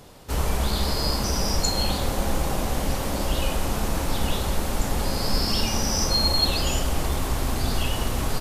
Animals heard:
Black-throated Green Warbler, Red-eyed Vireo